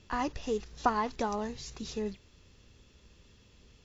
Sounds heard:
human voice